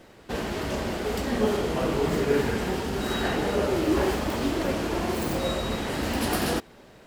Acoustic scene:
crowded indoor